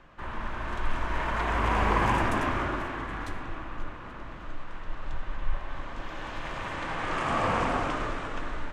Street at night
Ambience of a street in Versailles at night, with cars passing by.
{"fr":"Rue la nuit","desc":"Ambiance d'une rue versaillaise la nuit, avec des voitures qui passent.","tags":"rue nuit voiture versailles"}
car, night, street, versailles